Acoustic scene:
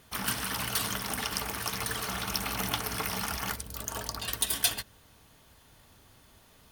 kitchen